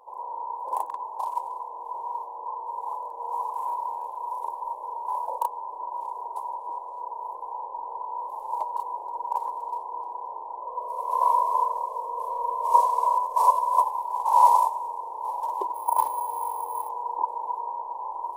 Sticks EQ
Blips of radar with switches and buttons being pressed
switches, server-room, radar